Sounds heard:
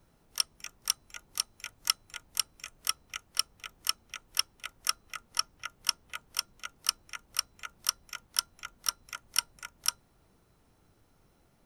clock, mechanisms